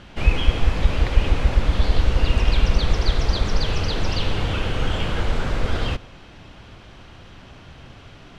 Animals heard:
American Crow, Eastern Wood pewee, Ovenbird, Red-eyed Vireo, Ruffed Grouse, Scarlet Tanager